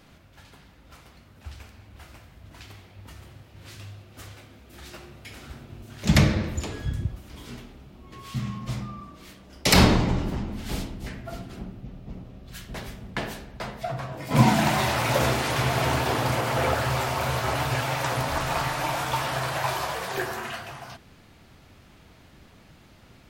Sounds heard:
door open close, footsteps, toilet flushing